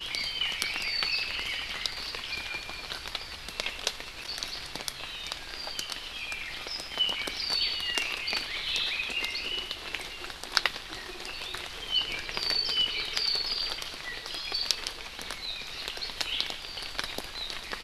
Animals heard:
Apapane, Iiwi, Red-billed Leiothrix